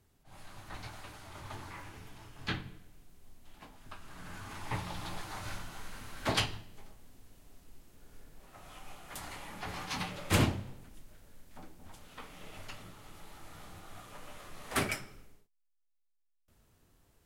Raw sound of cheap sliding doors open/close. Various takes captured in a middle size livingroom (some reverb) with zoom H4n. Normalized/render in Reaper.
close, door, open, sliding